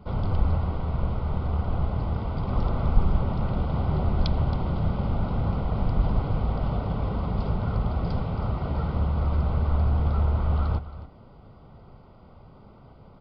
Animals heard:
American Crow